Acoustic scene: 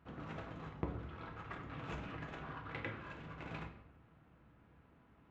kitchen